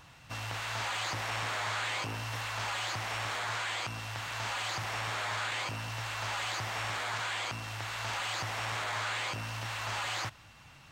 Electric sounding industrial loop.
electric, loop, noise, machine, industrial, machinery, mechanical, robot, factory, robotic